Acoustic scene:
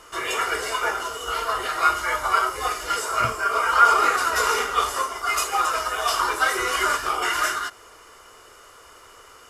crowded indoor